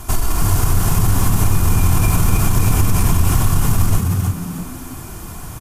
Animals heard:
Tufted Titmouse